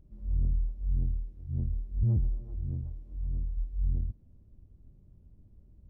Buzzin screaming drone sound i made on a a Behringer Model D analog synthesizer synced up with a TD-3 for CV input, recorded trough a Soundcraft Fx16II mixer with reverb and delay effects in Ableton Live. Some processing was done later in Adobe Audition to finalize this sound.